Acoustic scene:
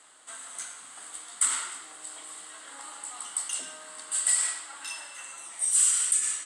cafe